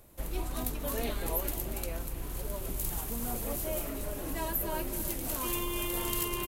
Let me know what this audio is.
A short ride in the Athens underground which took place on the 15th of July 2019.
People talking can be heard, the different announcements for each station, the door opening and closing etc.